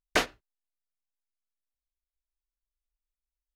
SNARE NASS
hits, snare, jungle, fat, dnb, drum, bass